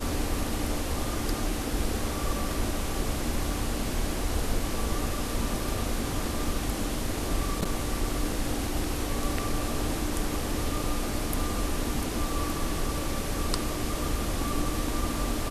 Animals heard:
Canada Goose